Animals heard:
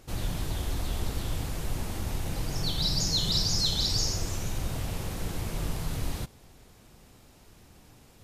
Common Yellowthroat, Ovenbird